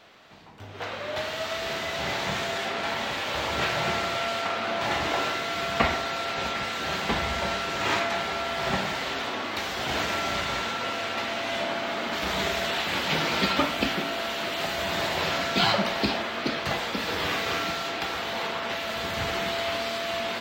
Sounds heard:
vacuum cleaner